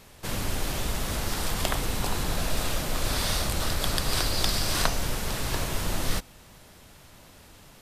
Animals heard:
Black-throated Blue Warbler